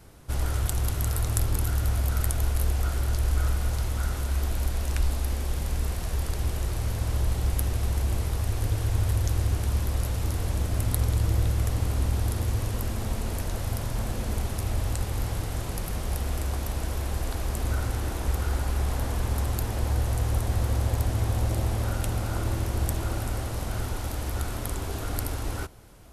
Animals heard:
American Crow